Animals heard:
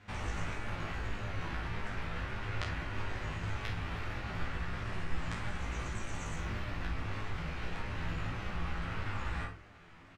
Black-capped Chickadee, Black-throated Blue Warbler, Blackburnian Warbler, Eastern Chipmunk, Ovenbird, Pine Warbler